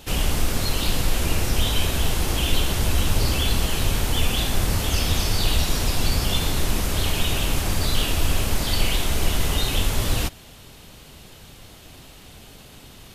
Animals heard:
Indigo Bunting, Red-eyed Vireo